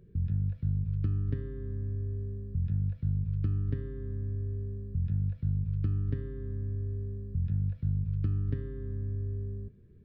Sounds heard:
bass guitar, guitar, plucked string instrument, musical instrument, music